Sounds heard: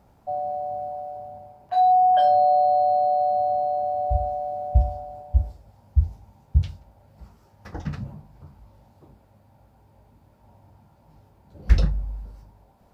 bell ringing, door open close, footsteps